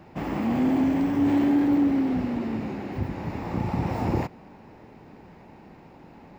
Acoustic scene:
street